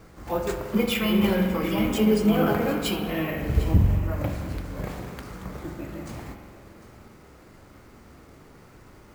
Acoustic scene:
subway station